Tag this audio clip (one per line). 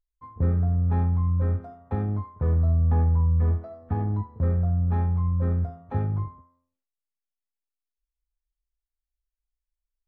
60
60bpm
bass
bpm
dark
loop
loops
piano